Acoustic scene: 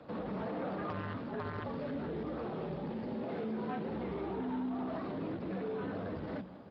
crowded indoor